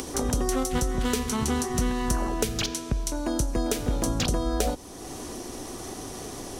Sexy Jazz Loop
I created these perfect loops using my Yamaha PSR463 Synthesizer, my ZoomR8 portable Studio, Guitars, Bass, Electric Drums and Audacity. The music was written and performed by me.